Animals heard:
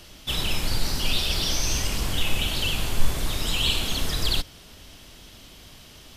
Black-throated Blue Warbler, Black-throated Green Warbler, Eastern Wood pewee, Ovenbird, Red-eyed Vireo